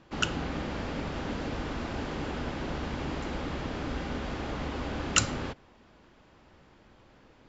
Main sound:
valve